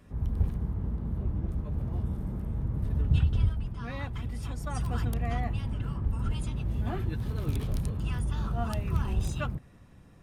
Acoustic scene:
car